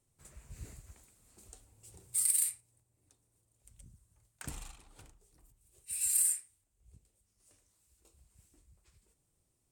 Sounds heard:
footsteps, window open close